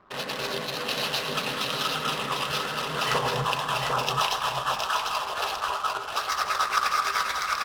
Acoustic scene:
restroom